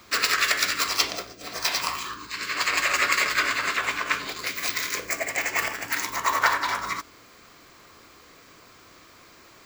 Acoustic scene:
restroom